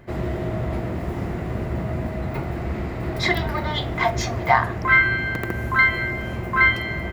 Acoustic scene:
subway